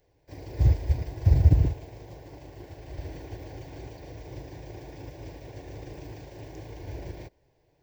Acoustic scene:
residential area